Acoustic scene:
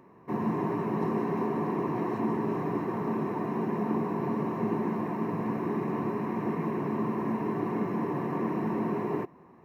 car